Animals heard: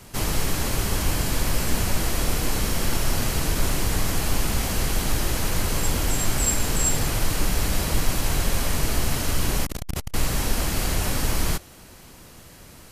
Black-throated Green Warbler, Golden-crowned Kinglet